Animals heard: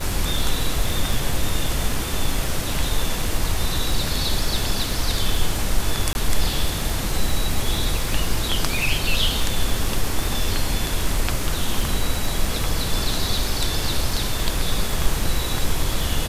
Black-capped Chickadee, Blue Jay, Blue-headed Vireo, Ovenbird, Scarlet Tanager